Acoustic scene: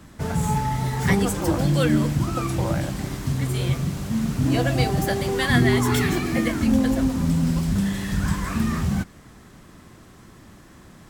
park